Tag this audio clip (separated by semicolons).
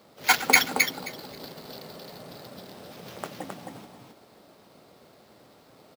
dizzy; fun; playground; spin; spinny; weird